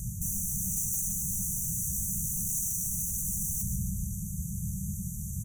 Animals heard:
Red-eyed Vireo